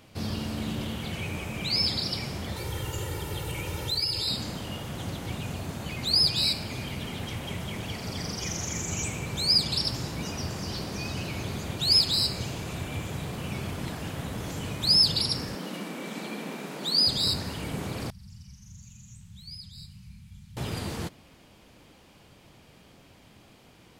EasternPhoebeCreeksideApril10th2013LakeMurphysboro
A recording of an Eastern Phoebe, made near a creek in a typical Midwest Oak/Hickory/Sycamore forest.
This very unique, two-note call, which you may have heard before, is, in my opinion, very beautiful despite it's short duration. Despite this bird's non-colorful plumage, his song makes up for it!
Recording made on April 10th, 2013 around 6:45 in the morning about 15 feet from a small creek. My recorder, the Zoom H4N, was mounted on a tripod in the middle of the creek. I was using the H4N's built-in microphones. Volume level was 80 (on a scale of 100 being the maximum)